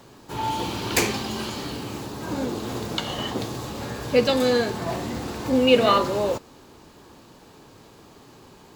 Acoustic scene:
restaurant